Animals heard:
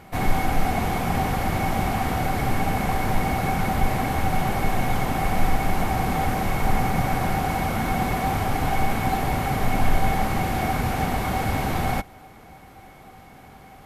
Gray-crowned Rosy-Finch